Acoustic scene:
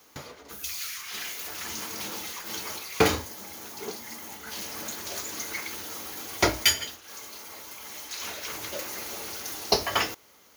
kitchen